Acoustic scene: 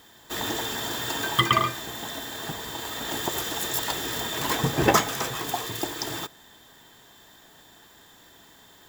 kitchen